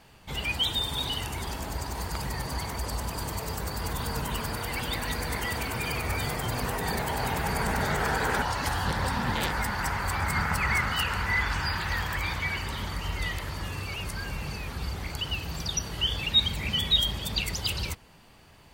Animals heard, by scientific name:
Omocestus viridulus